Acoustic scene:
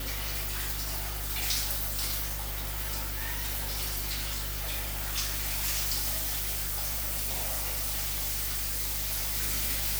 restroom